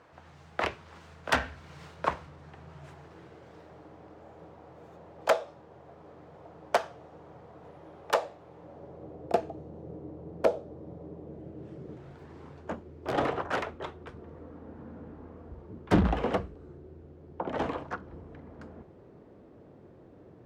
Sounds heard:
footsteps, light switch, window open close